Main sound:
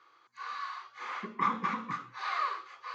throat clearing